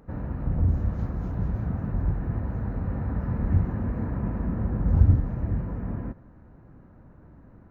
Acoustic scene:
car